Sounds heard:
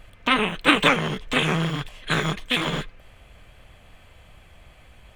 growling, animal